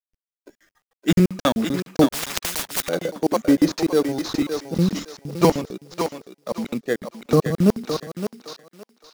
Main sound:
sniff